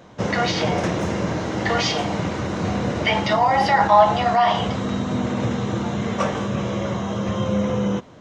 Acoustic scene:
subway